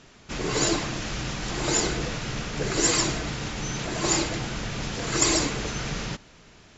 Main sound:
slide rail